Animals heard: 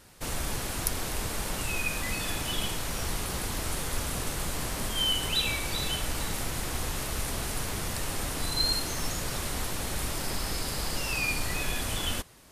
Hermit Thrush, Orange-crowned Warbler